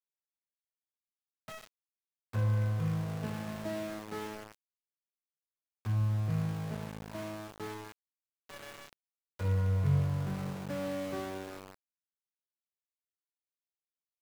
melanchonic piano
A small piece of piano music for various purposes. created by using a synthesizer and Recorded with MagiX studio. Edited with audacity.
background, piano, melanchonic